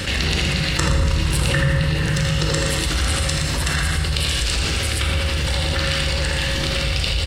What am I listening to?
In the Slimy Belly of the Machine
Using Logic, I manipulated the sound of a Chobani Flip being stirred into the ambient sound of a cavernous, slimy factory. You can hear echoing footsteps of somebody running, the mechanical thuds of machinery, and the wet sounds of slime. Original recorded with a Tascam DR-40.
factory, footstep, slime, squash, wet